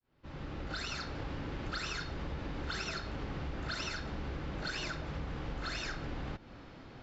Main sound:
slide rail